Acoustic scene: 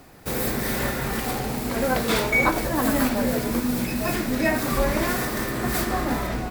crowded indoor